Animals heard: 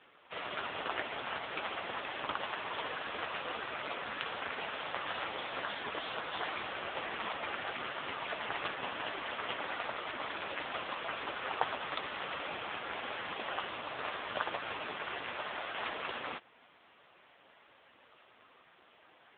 Ovenbird